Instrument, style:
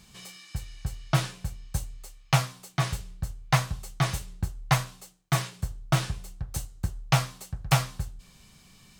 drum kit, rock